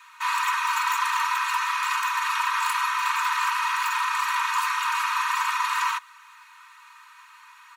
Sound of a meat grinder at the kitchen of UPF Communication Campus in Barcelona.
kitchen, meat-grinder, machinery, UPF-CS14, cooking, cafeteria, campus-upf